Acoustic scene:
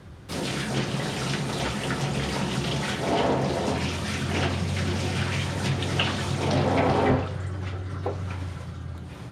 kitchen